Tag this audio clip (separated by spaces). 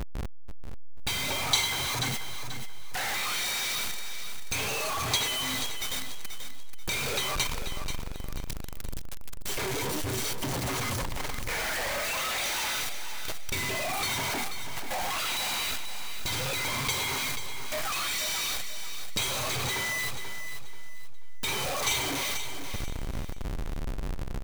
dish dishes Foley onesoundperday2018